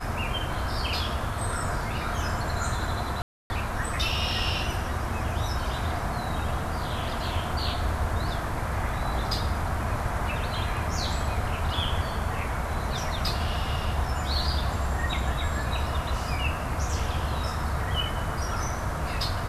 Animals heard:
American Crow, Gray Catbird, Red-winged Blackbird